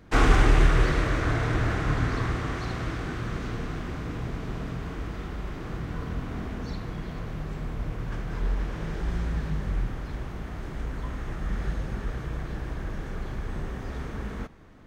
Street Calm Very light traffic birds pedestrians
City, Calm, Traffic, Ambiance, Street